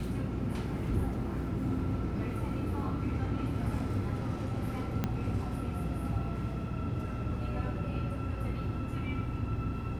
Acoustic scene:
subway station